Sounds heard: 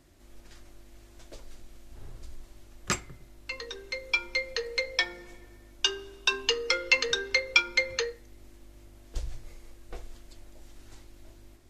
cutlery dishes, footsteps, phone ringing